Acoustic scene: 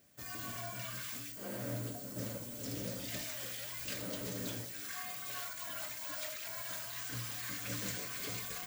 kitchen